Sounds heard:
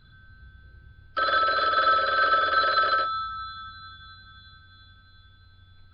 telephone, alarm